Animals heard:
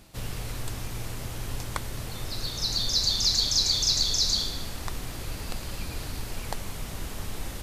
American Robin, Ovenbird, Pine Warbler